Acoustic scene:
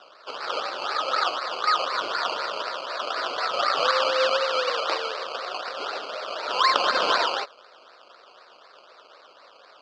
residential area